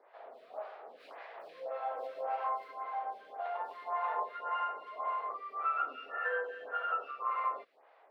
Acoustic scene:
subway station